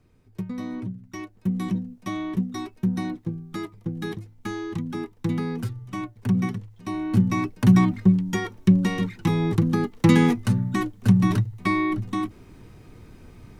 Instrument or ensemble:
acoustic guitar